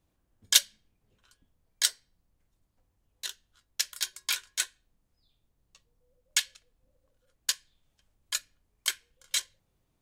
Metal pieces colliding with each other: a slight clang, metal on metal. Light impact,. Recorded with Zoom H4n recorder on an afternoon in Centurion South Africa, and was recorded as part of a Sound Design project for College. Two metal brackets were used to create the sound